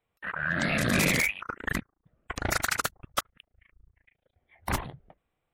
Gassy Fart
butt, fart, gas, gross, poop